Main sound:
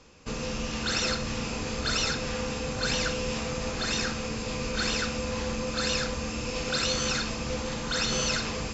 slide rail